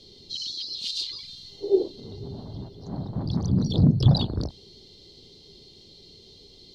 16.This sample is part of the "ESERBEZE Granular scape pack 3" sample pack. 4 minutes of weird granular space ambiance. Cosmic radio interference.